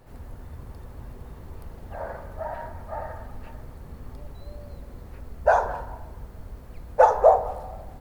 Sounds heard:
bark, dog, domestic animals and pets, animal